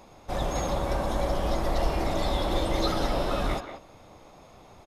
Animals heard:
American Crow, Red-winged Blackbird